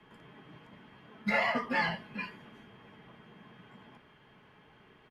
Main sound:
cough